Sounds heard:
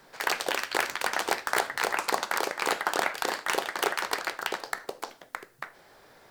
applause, human group actions